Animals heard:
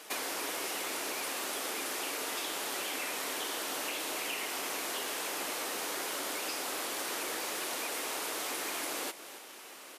Black-headed Grosbeak